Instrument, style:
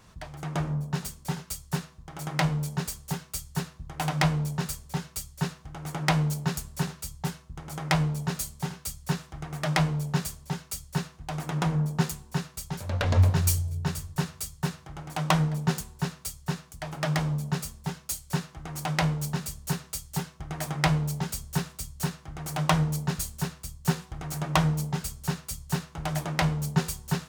drum kit, latin